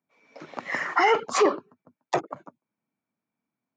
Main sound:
sneeze